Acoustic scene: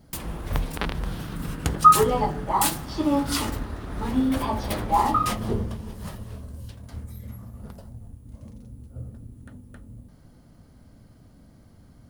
elevator